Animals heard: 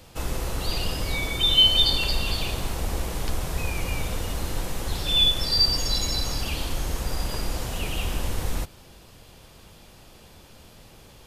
Black-throated Green Warbler, Hermit Thrush, Red-eyed Vireo, Tufted Titmouse